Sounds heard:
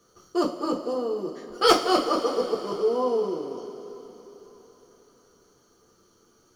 laughter, human voice